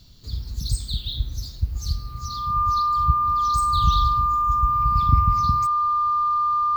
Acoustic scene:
park